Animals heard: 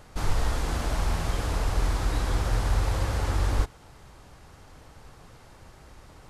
Gray Catbird